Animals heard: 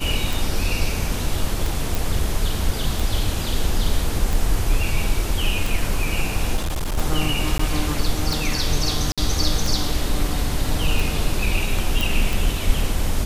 American Robin, Black-throated Blue Warbler, Ovenbird, Red-eyed Vireo, Veery